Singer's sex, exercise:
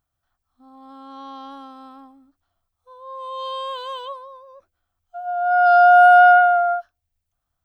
female, long tones